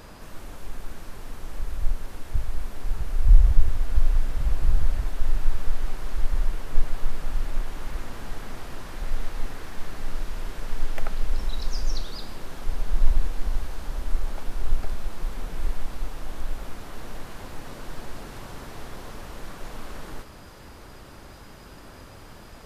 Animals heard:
Canada Warbler